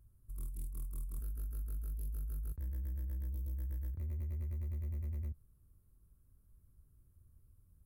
Dirty Bassloop created with Thor.